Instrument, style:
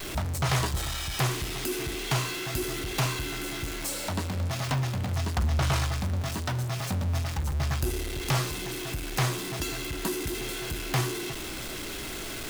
drum kit, rock